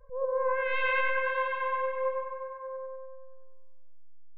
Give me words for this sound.
Medium high pitched "alien moan," FM synth with sweeping vocal formant filtering, vibrato at end. (MIDI 72).